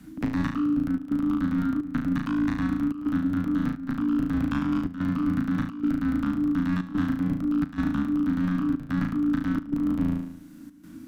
bass rumble tweaking 140bpm analog distortion
140bpm, analog, bass, distortion, rumble, tweaking